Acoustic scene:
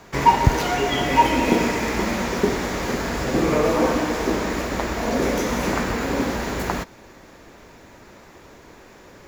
subway station